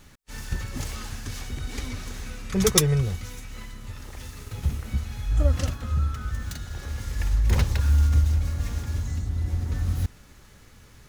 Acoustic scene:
car